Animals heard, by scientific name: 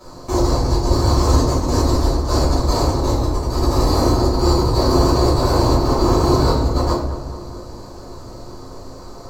Nemobius sylvestris